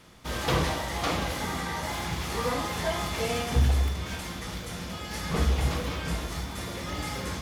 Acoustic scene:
cafe